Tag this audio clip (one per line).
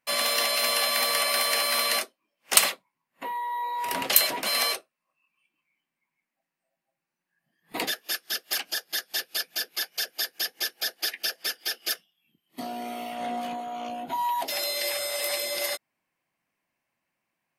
600
color
device
epson
inkjet
noisy
office
old
printer
printing
stylus